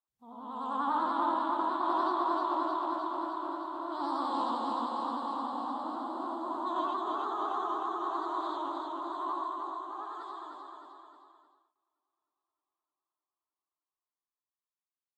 Singing Ghosts I
Ghosts sing. I record.
sing, ghost, creepy, Halloween, eerie